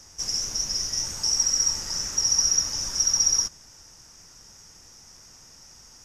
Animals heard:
Black-faced Antthrush, Thrush-like Wren